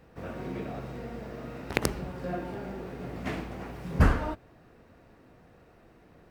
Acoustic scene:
cafe